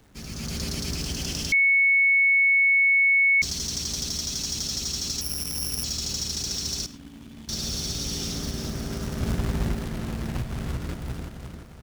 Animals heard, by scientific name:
Neotibicen tibicen